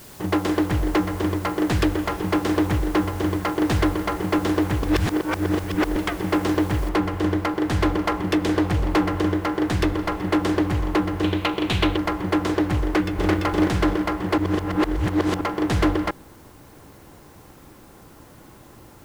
this is one of the loops i like a lot when playing for fun in ableton live.
its a drumsequence i made in reason.
i like this loop.
inspired by mayumana and stomp.
now i hope u ve fun with it,too.
best wishes and greetings from berlin!
ciao
reverb, trance, conga, delay, reason, loop, drums, drumloop, sequence, synthetic, drum, electro, tekno, bongo, bass